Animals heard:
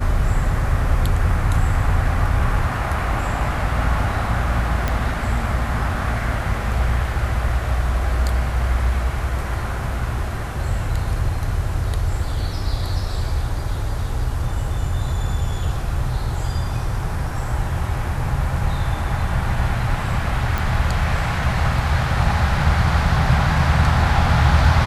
Common Yellowthroat